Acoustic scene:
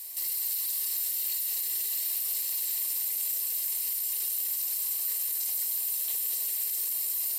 restroom